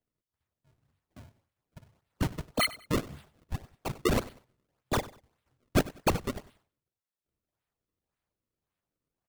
Sonido: 25
Etiquetas: Pizarra Audio UNAD
Descripción: Captura sonido de pizarra
Canales: 1
Bit D.: 16 Bits
Duración: 00:00:07
Audio, Pizarra, UNAD